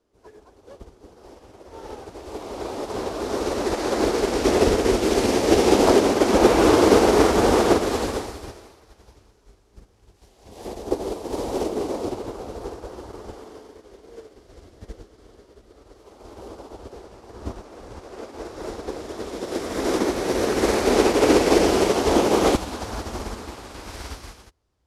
EndlessOcean-VeniceBeach-Loop
Venice Beach, California. The Pacific Ocean shortly before sundown. This sound can seamlessly loop. This was recorded in mono very close to the water with a dynamic microphone. See my other EndlessOcean file for waves more distant.
splashes, surf, sea, coast, ambient, ocean, shore, loop, nature, birds, seagulls, crest, waves, relaxing, sand, beach, mellow, spray, water, rumble, crashing